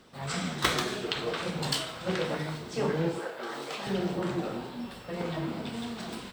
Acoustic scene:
crowded indoor